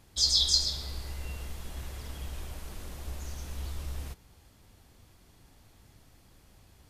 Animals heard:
Hermit Thrush, Ovenbird, Red-eyed Vireo